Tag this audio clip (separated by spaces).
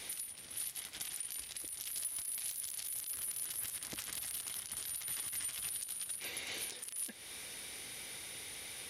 clanging rattle chains clinking rattling